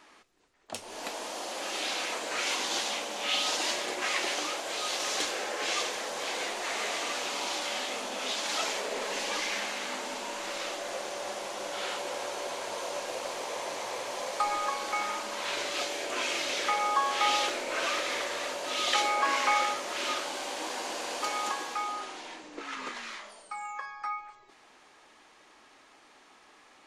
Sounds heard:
phone ringing, vacuum cleaner